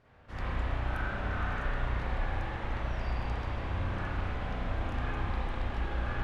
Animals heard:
Canada Goose, Red-winged Blackbird